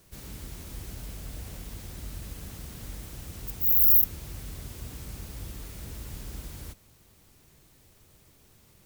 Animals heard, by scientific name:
Poecilimon sanctipauli